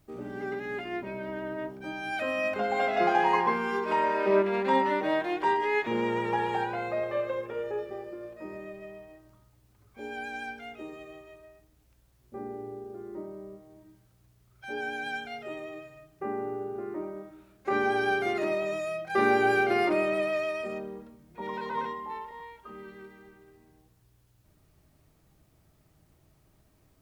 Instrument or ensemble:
accompanied violin